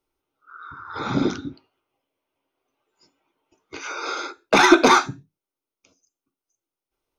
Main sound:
cough